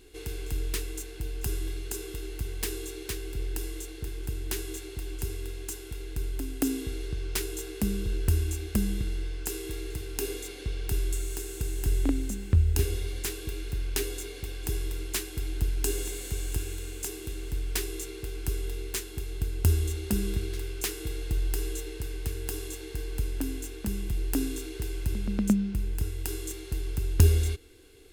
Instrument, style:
drum kit, latin